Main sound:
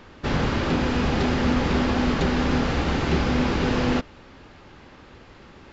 slide rail